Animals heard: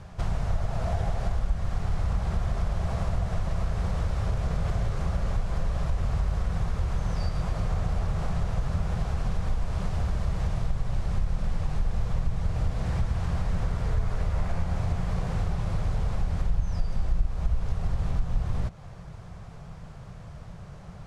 Red-winged Blackbird